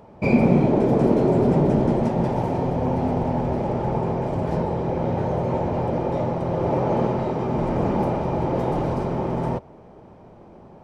London Underground Arriving at Charing Cross Station
A train arriving at Charing Cross Station
announcement, field-recording, london, london-underground, metro, subway, train, tube, underground